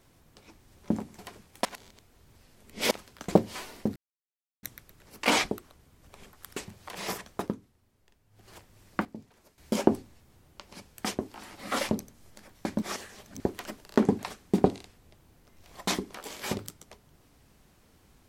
wood 17b boots shuffle
Shuffling on a wooden floor: boots. Recorded with a ZOOM H2 in a basement of a house: a large wooden table placed on a carpet over concrete. Normalized with Audacity.